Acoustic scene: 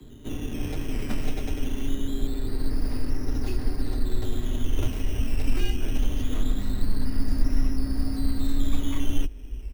bus